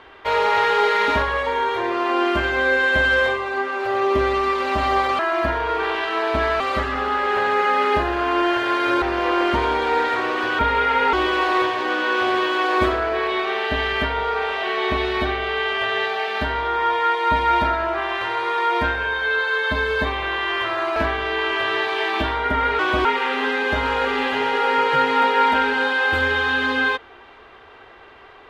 Desert Egypt sounding fantasy music.